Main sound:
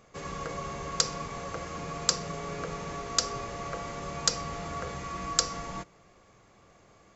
valve